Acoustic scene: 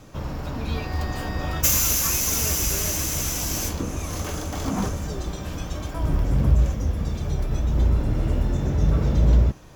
bus